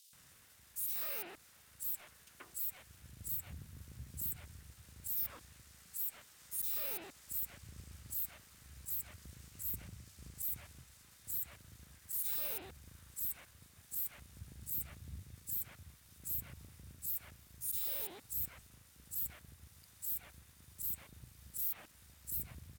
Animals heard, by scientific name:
Eupholidoptera forcipata